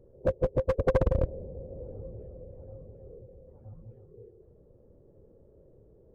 short sms coin
short, coin